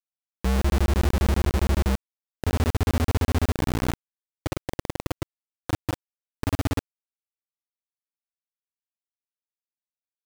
Korg A53 Deep Bass
Deep dub bass with lots of air. Recorded from a MicroKorg. There is a minor blip at the start which could be cleaned up with a fade-in.
bass, deep, dub, electronica, synth